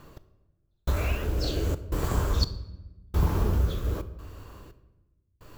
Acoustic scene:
park